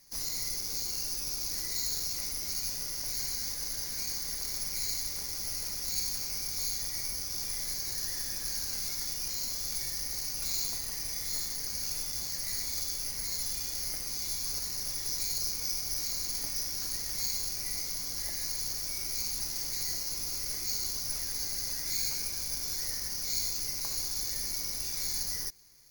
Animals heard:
Amazonian Barred-Woodcreeper, Cinnamon-throated Woodcreeper, unidentified bird